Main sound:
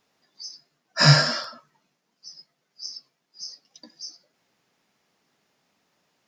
sigh